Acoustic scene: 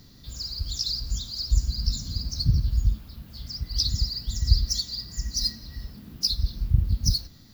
park